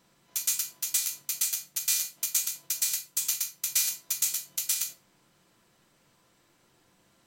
Arturia Acid DB-A Cym
24, arturia, beat, bit, closed, cymbal, dance, drum, drumbrute, drum-loop, drums, hat, loop, open, percussion, percussive, quantized, recorded, rhythm, sample